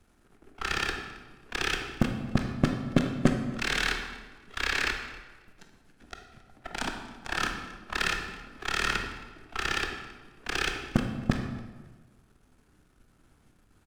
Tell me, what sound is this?
Spider Call
The purring mating song of a jumping spider. cleaned up as best I could
vocalization, monster, arachnid, horror, purr, creature, beast, spider, clicking